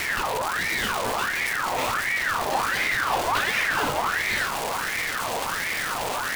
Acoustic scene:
restaurant